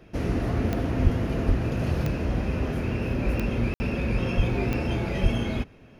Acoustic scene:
subway station